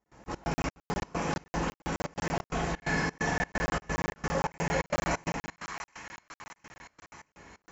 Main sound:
pump